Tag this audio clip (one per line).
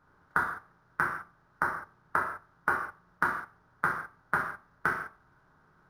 rock-break
rock-hammer